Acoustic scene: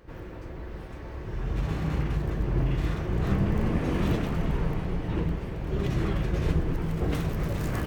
bus